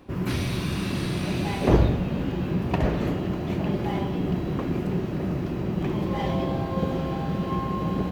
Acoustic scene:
subway